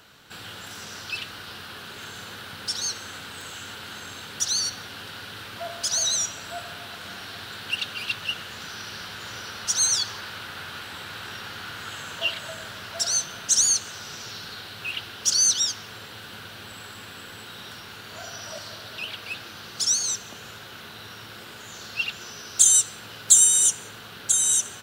blue-gray gnatcatcher
A blue-grey gnatcatcher in my backyard this evening.
Alabama, animals, bird, birding, birds, birdsong, Blue-gray, blue-grey, close, direct, evening, field-recording, forest, gnatcatcher, high, nature, pitch, recordist, singing, small, spring, summer, tiny, USA, very, vocal, vocalizing